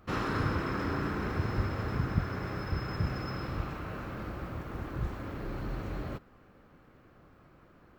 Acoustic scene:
street